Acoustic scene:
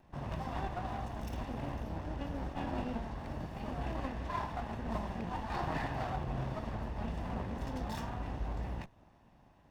subway station